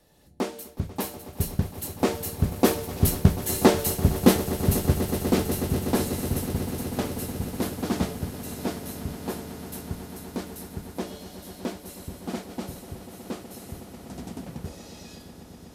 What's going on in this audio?
Drums Funk Groove 6
Funky, groovy drum beat I recorded at home.
Recorded with Presonus Firebox & Samson C01.
hiphop, hip-hop, drum, soul, funk, loop, drums, hip, rnb, hop, groove, groovy, rhythm, funky